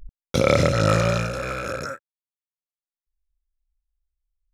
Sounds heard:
burping and eructation